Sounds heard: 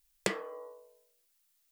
snare drum, drum, percussion, musical instrument, music